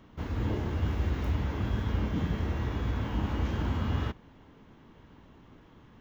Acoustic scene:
residential area